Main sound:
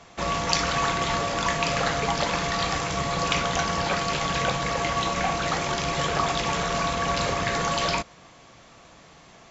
pump